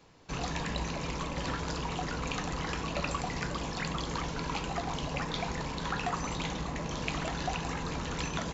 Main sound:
pump